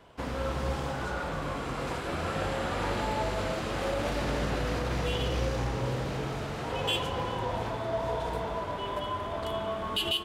The streets of Cairo